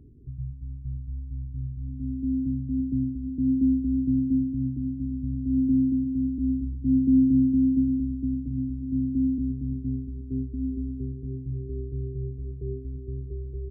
Pulsing Drone Ambience
thrill, suspense, terror, ambient, spooky, pulsing, haunted, drone, scary, horror, ambience, creepy, terrifying, sinister, pulse, atmosphere